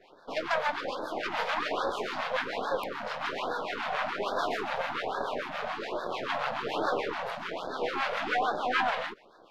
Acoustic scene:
restaurant